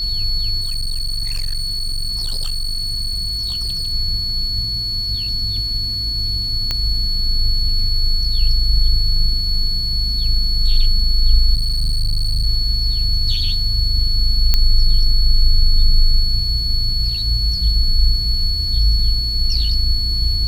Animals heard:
Eurasian Skylark, Hawaii Amakihi